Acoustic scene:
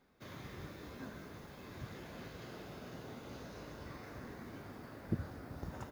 residential area